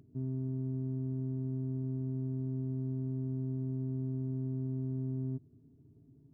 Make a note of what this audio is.
TX81z wave4
A raw single oscillator tone from a Yamaha TX81z. Also sort of a sine/square wave mix.
loop, sample, synth, synthesis, tone, tx81z, yamaha